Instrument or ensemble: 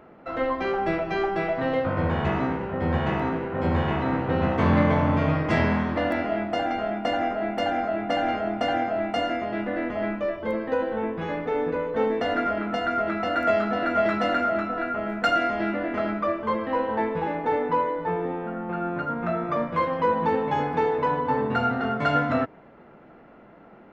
solo piano